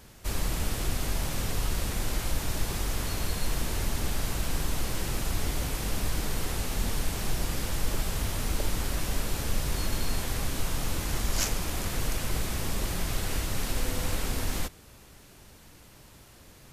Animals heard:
Black-throated Green Warbler